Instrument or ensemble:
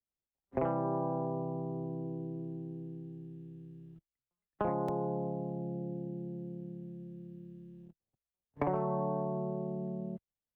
electric guitar